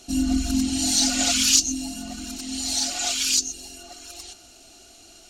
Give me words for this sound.
A very dark and brooding multi-sampled synth pad. Evolving and spacey. Each file is named with the root note you should use in a sampler.
dark, multi-sample, ambient, synth, multisample, granular